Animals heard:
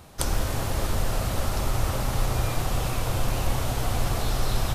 Mourning Warbler